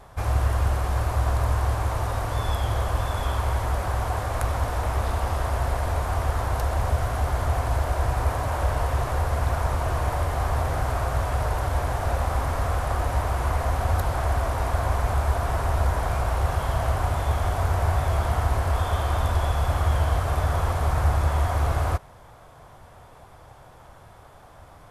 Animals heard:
Blue Jay